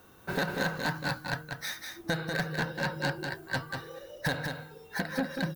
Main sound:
laughter